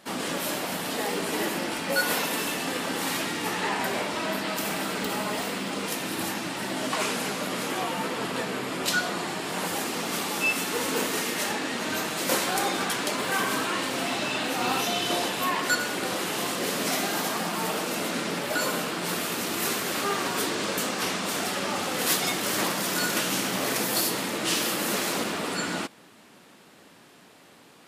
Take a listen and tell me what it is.
Checkouts at large superstore. Sound of bags being packed, scanners, those stupid self service checkouts and more. Recorded with a 5th-gen iPod touch. Edited with Audacity.